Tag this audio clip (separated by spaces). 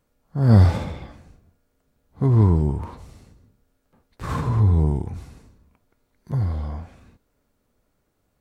cheer comfort consolation human relief solace vocal voice wordless